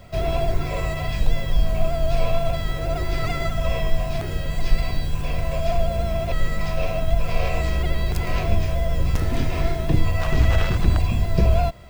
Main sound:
mosquito